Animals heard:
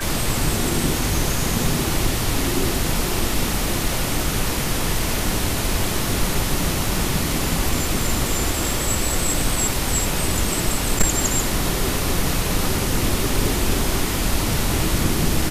Golden-crowned Kinglet